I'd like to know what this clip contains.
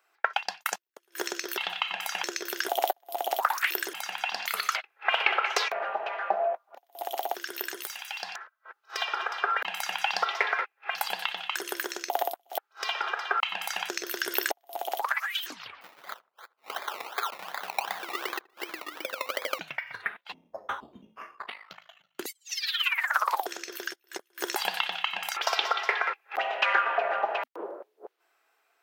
Perc 01 Resamp 124bpm
I created these glitchy percussive noises for a tune I was working on. It was created using Ableton Live.
glitch, manipulation, re-pitch, fx, percussion